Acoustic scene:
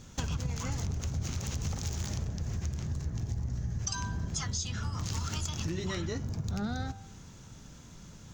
car